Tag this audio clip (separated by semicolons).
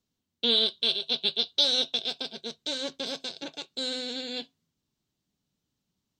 looney-tunes; funny; insect; cartoon; vocal; mel-blanc; fanfare; ant